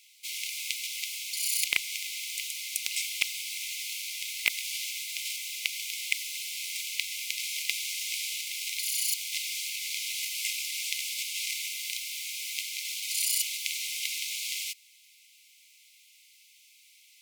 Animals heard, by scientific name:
Rhacocleis germanica